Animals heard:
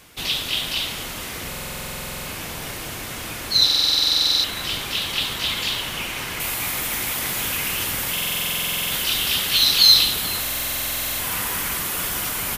Black-collared Apalis, Gray-backed Camaroptera